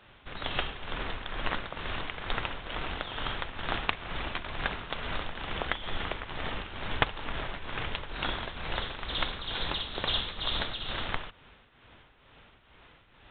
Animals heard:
Black-and-white Warbler, Blue-headed Vireo, Ovenbird